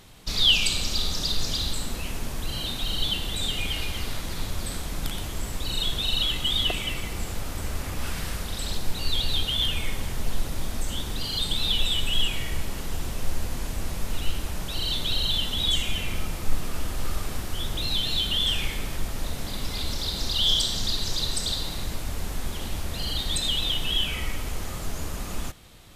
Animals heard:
Black-and-white Warbler, Ovenbird, Veery